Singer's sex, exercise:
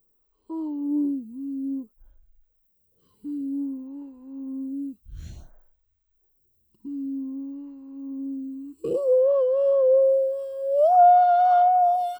female, long tones